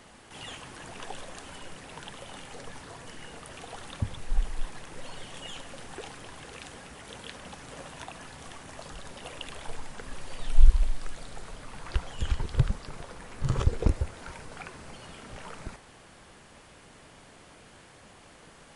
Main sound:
stream or river